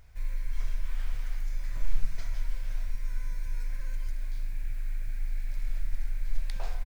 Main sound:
mosquito